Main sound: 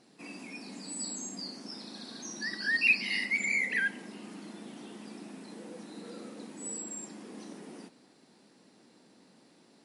bird chirp